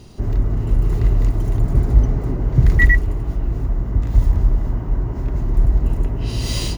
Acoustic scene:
car